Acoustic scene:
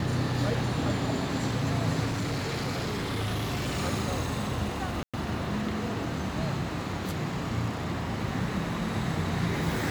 street